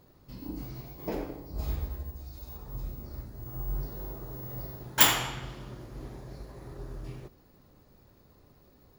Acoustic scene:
elevator